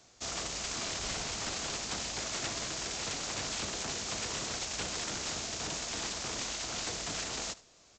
Rainy night in New Orleans
Heavy rain in New Orleans. Recorded 27 April, 2016.
New-Orleans, rain